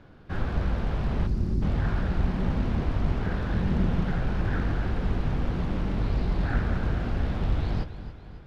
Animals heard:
American Crow, Eastern Phoebe